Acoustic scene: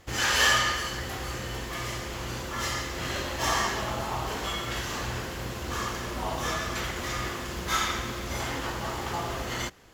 restaurant